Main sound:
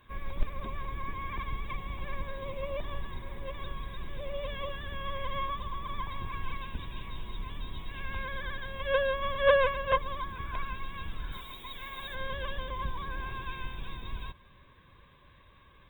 mosquito